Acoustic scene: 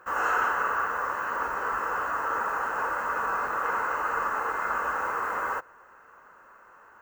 elevator